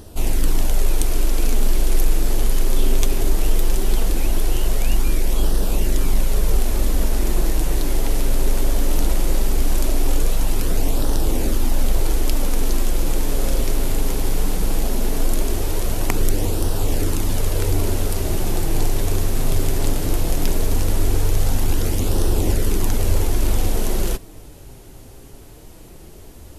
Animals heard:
Red-billed Leiothrix